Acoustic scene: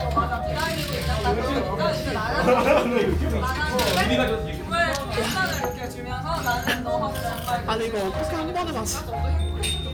crowded indoor